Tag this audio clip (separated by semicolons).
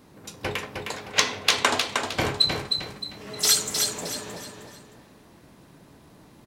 deadbolt; door-opening; squeak